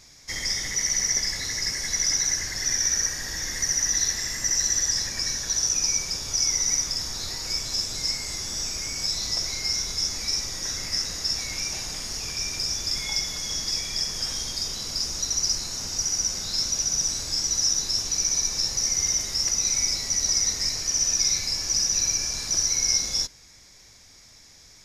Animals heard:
Amazonian Grosbeak, Black-faced Antthrush, Cinnamon-throated Woodcreeper, Elegant Woodcreeper, Hauxwell's Thrush, Thrush-like Wren, Wing-barred Piprites